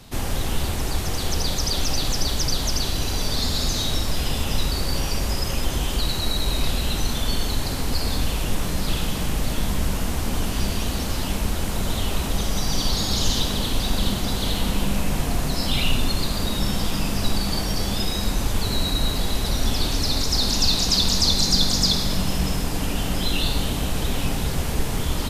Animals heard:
Chestnut-sided Warbler, Eastern Wood pewee, Ovenbird, Red-eyed Vireo, Winter Wren